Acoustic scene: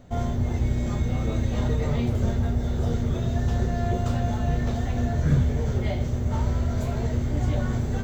bus